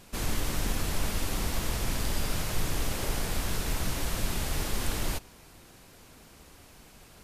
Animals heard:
Black-throated Green Warbler